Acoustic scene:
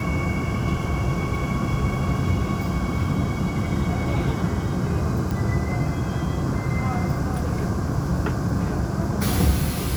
subway